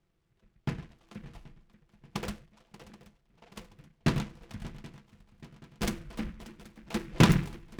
FX SaSc Door 19 Berlin Flat Apartment Bathroom Opem Close 5 Versions
Door 19 Flat Apartment Bathroom Berlin Opem Close 5 Versions
5, Apartment, Bathroom, Berlin, Close, Door, Flat, Opem, Versions